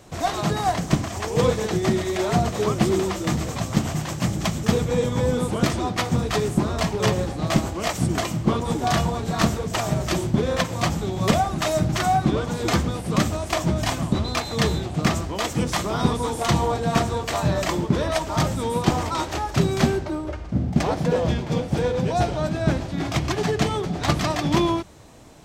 samba rehearsal
Samba batucada rehearsal before starting the parade at the Berlin Carnival of Cultures May 2010(Karneval der Kulturen). Zoom H2
bateria, batucada, bloco, carnaval, carnival, escola, escola-de-samba, karneval, percussion, rio, rio-de-janeiro, samba, samba-groove